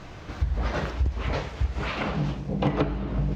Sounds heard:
door open close